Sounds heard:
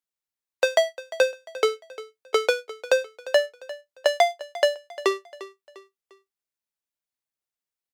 ringtone, telephone, alarm